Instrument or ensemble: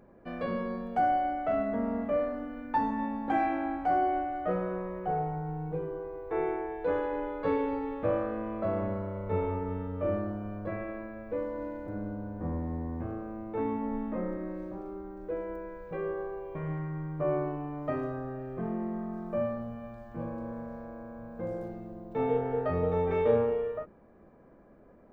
solo piano